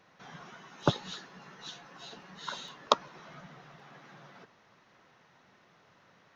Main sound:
sniff